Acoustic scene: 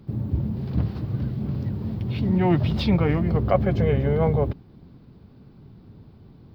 car